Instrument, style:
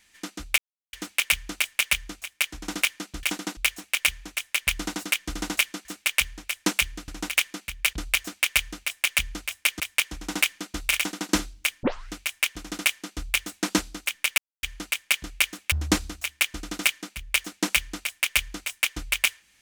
drum kit, neworleans